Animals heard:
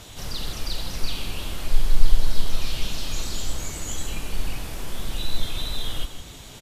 Black-and-white Warbler, Ovenbird, Red-eyed Vireo, Veery